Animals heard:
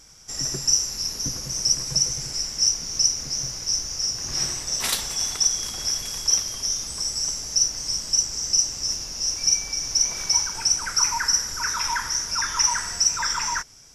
Amazonian Grosbeak, Black-faced Antthrush, Ringed Woodpecker, Thrush-like Wren, unidentified bird